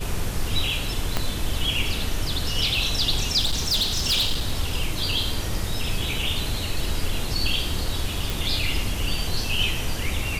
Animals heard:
Ovenbird, Red-eyed Vireo, Rose-breasted Grosbeak, Veery, Winter Wren